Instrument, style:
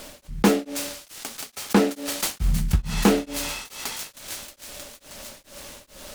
drum kit, hiphop